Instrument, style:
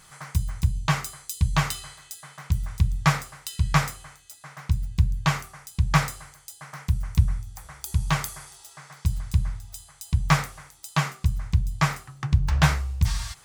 drum kit, afrocuban